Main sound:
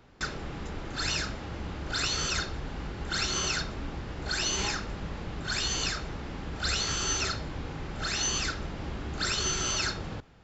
slide rail